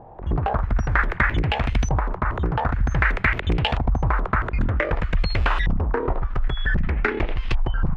hello this is my TRACKER creation glitchcore break and rhythm sound
overcore, lo-fi, skrech, sci-fi, strange, soundeffect, electronic, sound-design, glitch, anarchy, weird, future, digital, loop, core, experymental, extremist